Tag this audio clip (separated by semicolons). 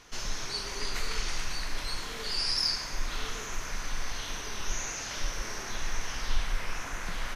birds; countryside